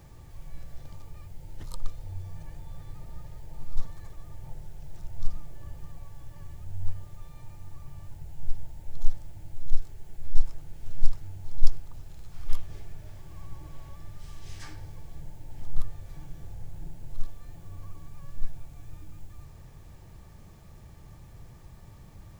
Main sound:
mosquito